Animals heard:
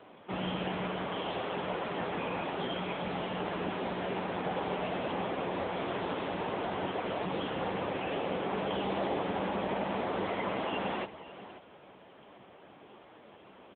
Blackburnian Warbler, Eastern Wood pewee, Hermit Thrush, Scarlet Tanager